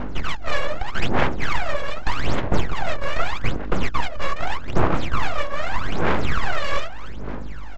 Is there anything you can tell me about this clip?
Foam Microphone Wind Screen 02
ASMR, foam, handling, pulling, scrape, scraping, scratch, scratching, touching